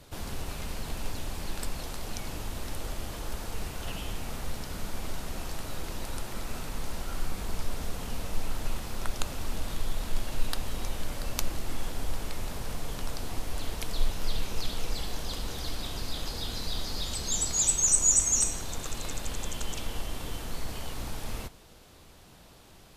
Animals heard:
Black-and-white Warbler, Ovenbird, Unknown, Veery